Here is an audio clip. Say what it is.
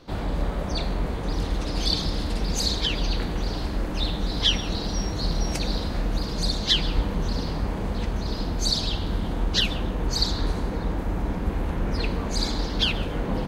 ambience - Moscow sparrows in narrow street atmosphere, early summer
Moscow, field-recording, ambience, Russia